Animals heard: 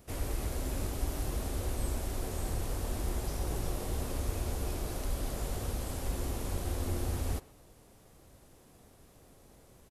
Tufted Titmouse